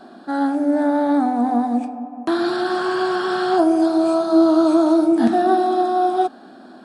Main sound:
singing